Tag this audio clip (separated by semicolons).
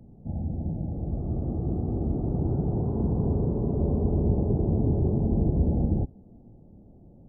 Giuseppe-Cordaro; Makenoise; Morphagene; Sicily; Volcano